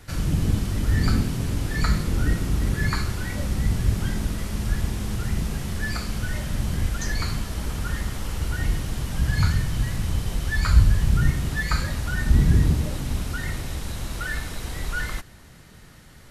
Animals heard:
Gray-headed Chachalaca